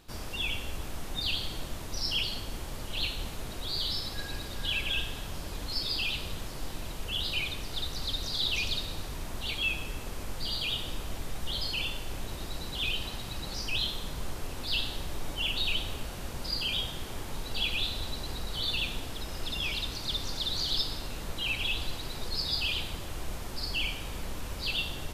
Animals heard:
Black-throated Green Warbler, Blue Jay, Dark-eyed Junco, Ovenbird, Red-eyed Vireo